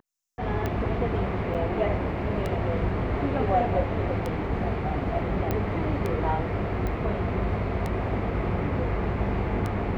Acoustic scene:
subway